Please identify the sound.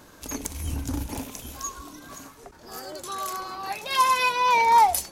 mySounds GWAEtoy small bikes
From the playground
field, playground, recording, school